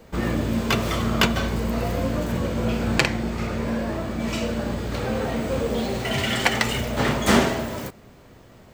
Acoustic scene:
restaurant